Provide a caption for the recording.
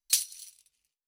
Samba Chocalho de Platinela - Forward 6
The Chocalho de Platinela ('rattle/shaker with little plates') is a large and very loud metal shaker, with jingles similar to a tambourine, mounted in three long rows on an aluminium frame. They are used en masse in samba bands, usually playing a simple but very fast rhythm.
A forward (away from the body) shake.
chocalho, percussion, shaker, jingle, jingles, brazilian, platinelas, bateria, samba, brazil